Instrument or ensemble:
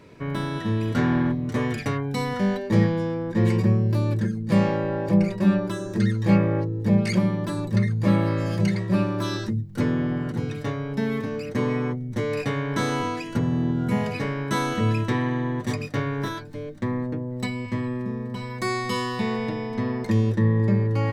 acoustic guitar